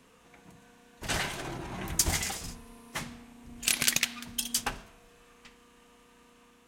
machine hydraulic metal cutter close crunch2
metal, hydraulic, close, crunch, machine, cutter